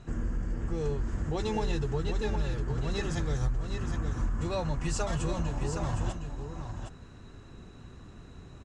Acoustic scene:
car